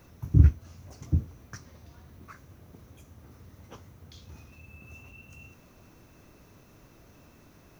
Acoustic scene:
park